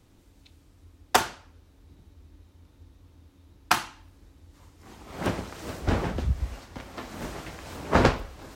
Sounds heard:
light switch